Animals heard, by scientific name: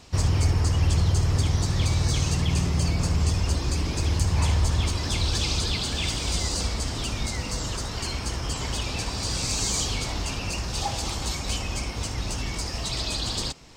Magicicada septendecula